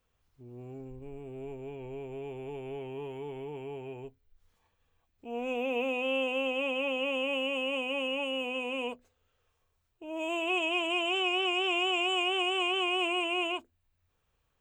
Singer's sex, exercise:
male, long tones